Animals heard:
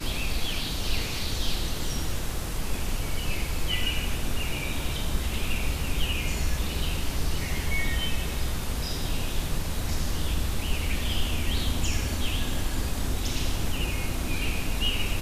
American Robin, Ovenbird, Red-eyed Vireo, Scarlet Tanager, Wood Thrush